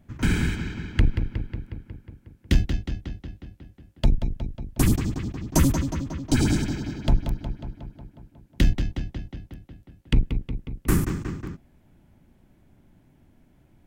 I used a circuit bent TR-707 and several outboard effects pedals to create this 40 BPM dub inflected beat.